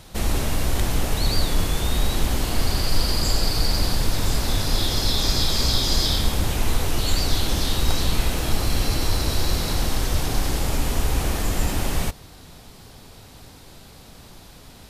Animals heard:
Chipping Sparrow, Eastern Wood pewee, Ovenbird, Pine Warbler